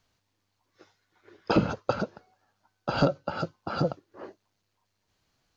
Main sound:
cough